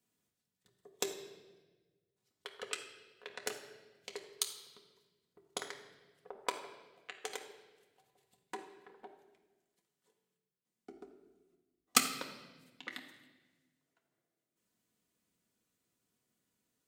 Recorded two can / tins with beer